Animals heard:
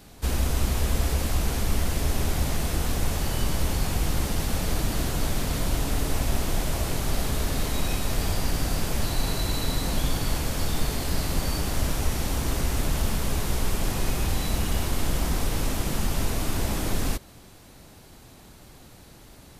Hermit Thrush, Winter Wren